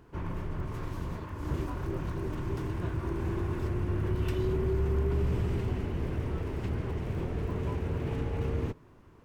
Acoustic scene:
bus